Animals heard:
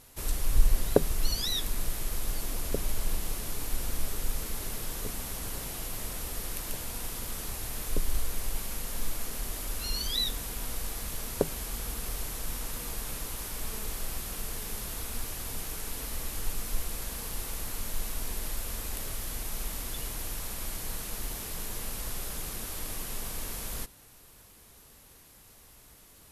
Hawaii Amakihi